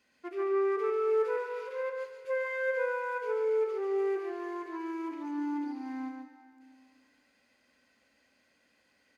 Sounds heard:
wind instrument and woodwind instrument, musical instrument, music